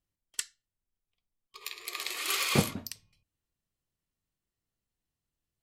a stereo recording of a hand winch released. The weight drops down about 1.5m. Zoom H2 front on-board mics.